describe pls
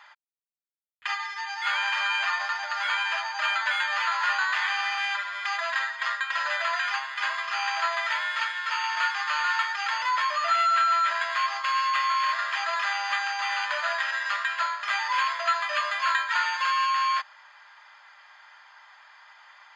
Here is the second song in this pack. This is one of my favorite renditions of this song. Follow me and check this pack often for new uploads. This sound was recorded from a different model musical horn, made by Wolo Manufacturing. This is an older recording, but I don't know exactly when this was recorded.
Melody, Music, Song